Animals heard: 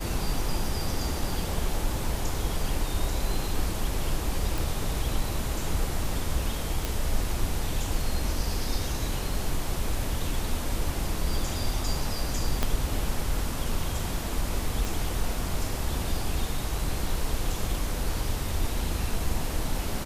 Black-throated Blue Warbler, Eastern Wood pewee, Yellow-rumped Warbler